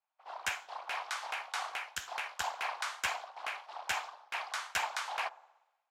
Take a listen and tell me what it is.
A noisy techno loop with claps and finger snaps